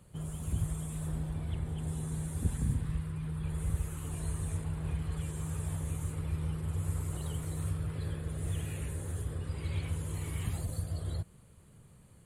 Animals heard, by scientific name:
Atrapsalta corticina